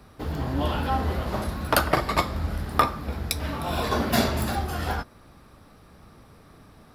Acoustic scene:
restaurant